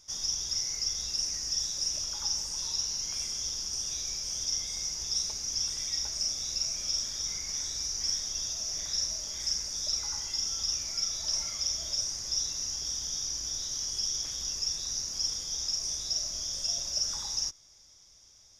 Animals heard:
Collared Trogon, Gray Antbird, Hauxwell's Thrush, Plumbeous Pigeon, Russet-backed Oropendola